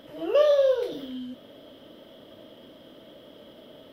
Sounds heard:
speech, human voice